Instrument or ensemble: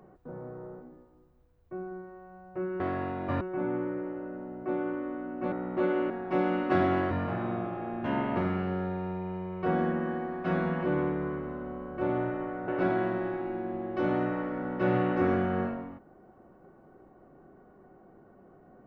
solo piano